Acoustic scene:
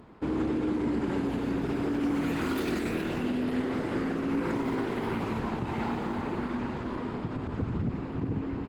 street